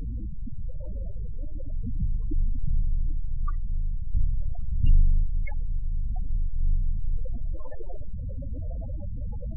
Hydraulic, Office Chair
Sound of office chair hydraulic system. Had the idea of using this for Iron Man suit effect and recorded with Shure pg27